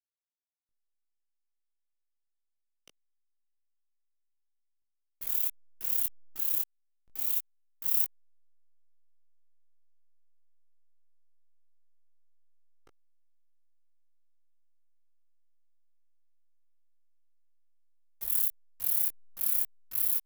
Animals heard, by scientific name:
Rhacocleis buchichii